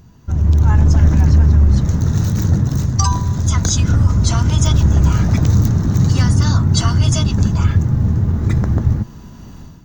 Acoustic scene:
car